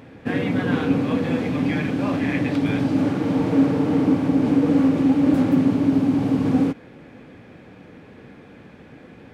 Tokyo - Train Interior
Recorded in May 2008 using a Zoom H4 on the Hibiya subway line. Contains male and female announcers. Stops at Tsukiji and Higashi Ginza stations. General atmos including doors opening and closing and roaring through a tunnel. Unprocessed apart from a low frequency cut.